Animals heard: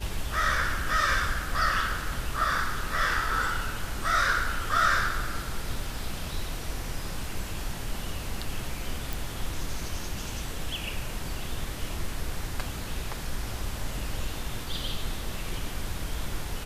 American Crow, Black-capped Chickadee, Black-throated Green Warbler, Red-eyed Vireo